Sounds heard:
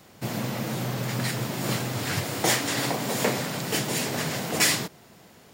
footsteps